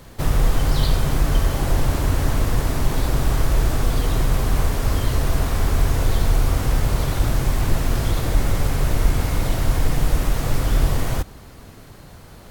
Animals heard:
Red-eyed Vireo